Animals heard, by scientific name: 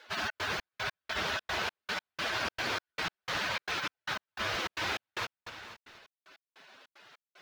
Parnassiana parnassica